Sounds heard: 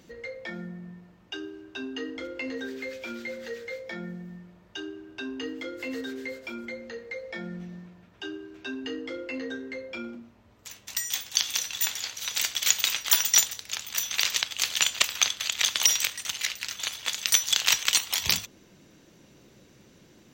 keychain, phone ringing